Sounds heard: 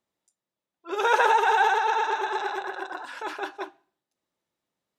laughter, human voice